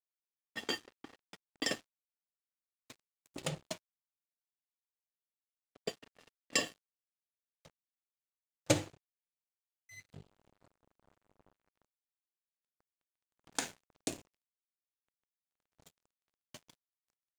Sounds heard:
cutlery dishes, microwave